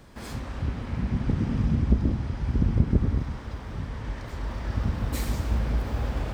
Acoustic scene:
street